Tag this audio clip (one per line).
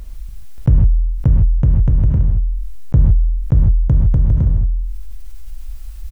shot
one
sample
Drum